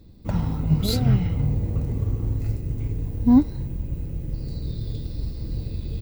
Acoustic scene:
car